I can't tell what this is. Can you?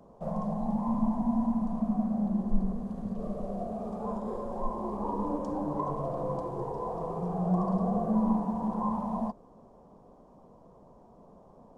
An oppressive wilderness soundscape to convey the intense fear of being alone in darkness surrounded by wild animals.